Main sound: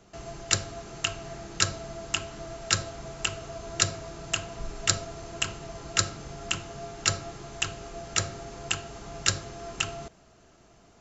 valve